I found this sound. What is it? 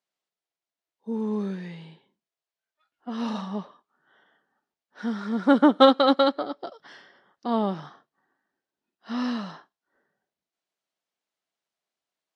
AS000834 awe
voice of user AS000834
astonishment, female, wordless, vocal, human, awe, wonderment, amazement, wonder, voice, woman